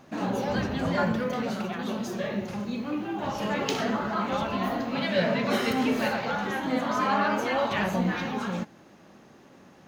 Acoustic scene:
crowded indoor